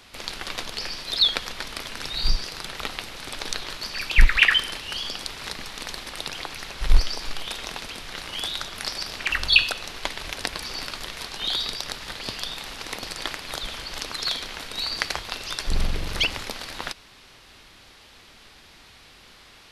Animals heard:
Hawaii Akepa, Hawaii Amakihi, Iiwi, Omao